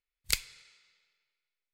Knife Snickt (Reverb)
A spring assist knife opening with some reverb added. Used as a sound cue in a production of Annie.
snickt, snap, knife, switch-blade, unearthly, dreamlike, reverb, crack, switchblade, knife-opening